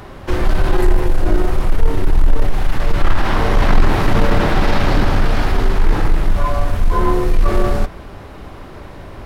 Hotel do Mar 2012-2
Hotel do Mar,Sesimbra, Portugal 19-Aug-2012 22:46, recorded with a Zoom H1, internal mic with standard windscreen.
Ambiance recording.
My room had a balcony next to the hotel bar. There is the sound of live piano music, people in the bar balcony, sound of glasses and the seawaves on the beach below.
For this recording I had just repositioned the mic to capture the sound of a boat approaching the beach. The humm of the engine can be heard during the first half of this recording.
Close to the end of the recording the piano music ends. Although there were several people in the bar, only one person claps briefly. How sad...